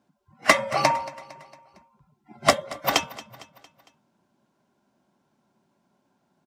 Bedroom Metal Lamp Swtich
A bedroom sound effect. Part of my '101 Sound FX Collection'